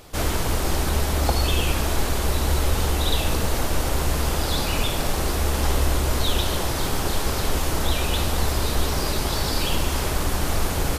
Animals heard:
Common Yellowthroat, Ovenbird, Red-eyed Vireo